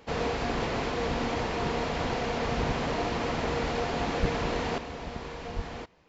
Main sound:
fan